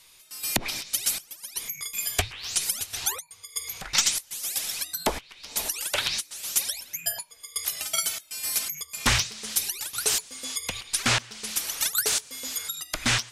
VCV Rack patch
bass, beat, dance, digital, drum, electronic, loop, modular, synth, synthesizer